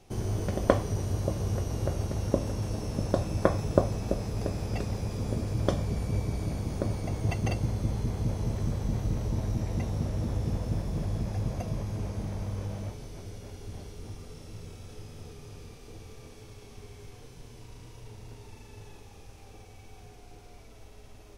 Two glasses standing on top of a washing machine in action.
Recorded with Zoom H2. Edited with Audacity.
vibrator, glass, rumble, vibration, washing-machine, washer, clang, collision